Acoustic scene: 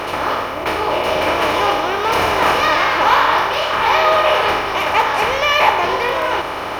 crowded indoor